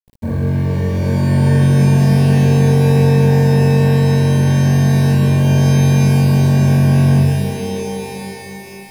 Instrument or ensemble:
contrabass